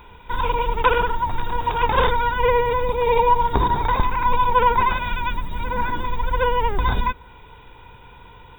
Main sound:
mosquito